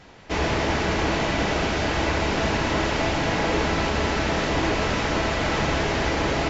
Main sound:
fan